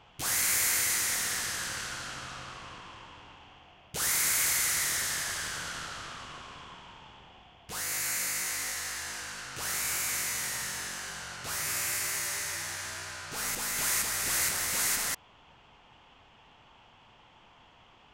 a horrible shrieking synth noise recorded in samplitude, i was just experimenting with noise from one speaker to the other. you could loop this, it's 8 bars long and recorded at 120bpm